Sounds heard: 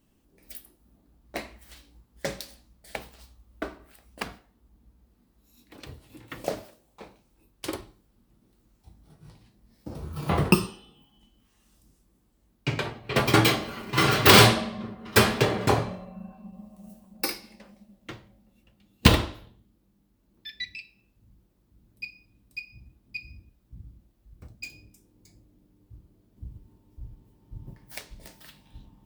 footsteps, microwave